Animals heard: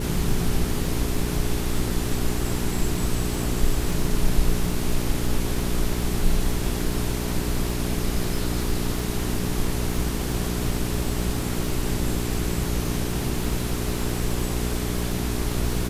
Golden-crowned Kinglet